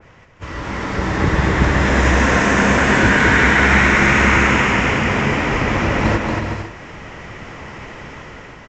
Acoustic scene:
street